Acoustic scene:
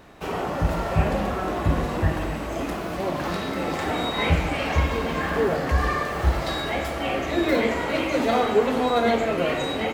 subway station